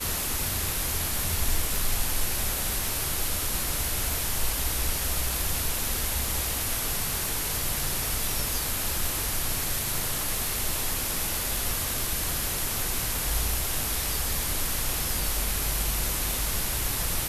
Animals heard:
Hawaii Amakihi